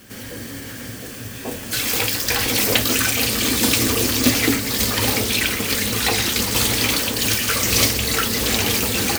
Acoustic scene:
kitchen